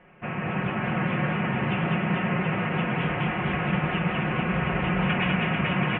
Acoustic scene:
park